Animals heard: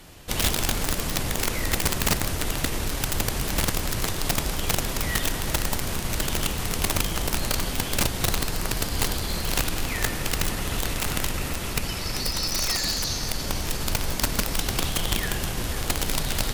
Chestnut-sided Warbler, Ovenbird, Pileated Woodpecker, Pine Warbler, Red-eyed Vireo